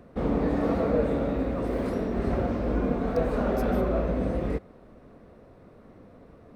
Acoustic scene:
crowded indoor